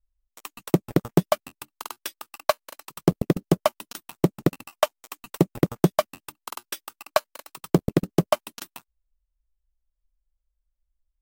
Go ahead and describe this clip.
Glitchy Steps 102bpm
loop, drum